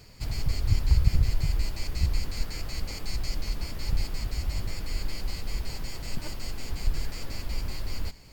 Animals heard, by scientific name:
Cicada orni